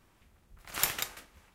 shower curtain fast
opening a shower curtain quickly
open, shower-curtain, curtain, bathroom, shower